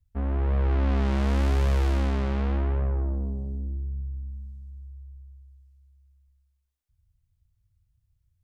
SynthesizerPulse made with Roland Juno-60